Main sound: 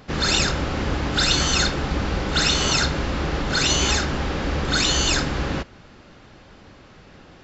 slide rail